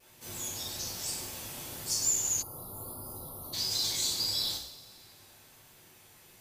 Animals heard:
Red-faced Crombec